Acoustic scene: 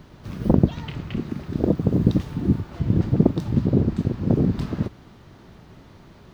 residential area